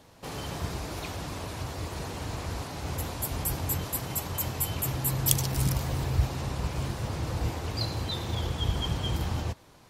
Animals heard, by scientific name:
Yoyetta celis